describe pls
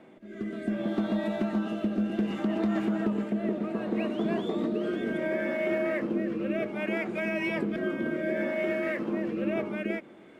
Sounds in the Zocalo (central city square) in Mexico City. 0.5" fade in and fade out, 10" sample.
field-recording, streetsound, mix